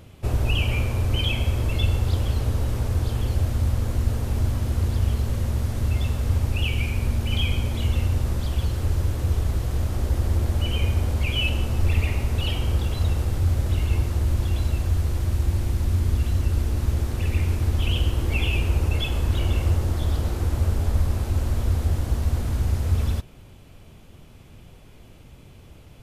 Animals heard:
American Robin